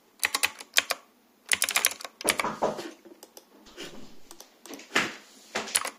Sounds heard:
footsteps, keyboard typing